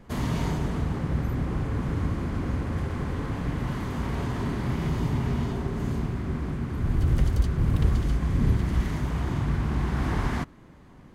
I recorded this sound with the Zoom H2N inside the car while driving on a highway.
The mode is Mid-Side. Raw Footage.